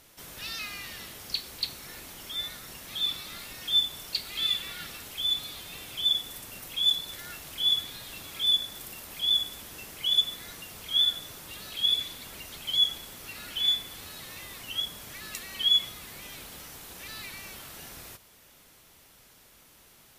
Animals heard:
Hadada Ibis, White-browed Robin-Chat